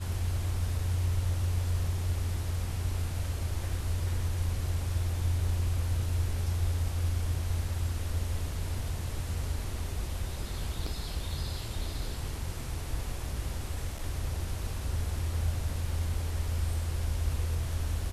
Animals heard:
Common Yellowthroat